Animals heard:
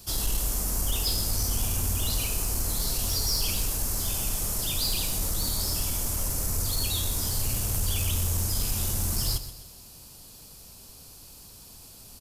Red-eyed Vireo